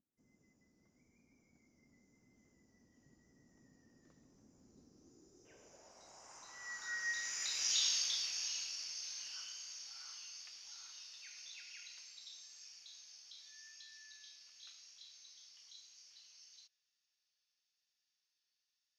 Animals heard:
Buff-breasted Wren, Rufous-fronted Antthrush, White-flanked Antwren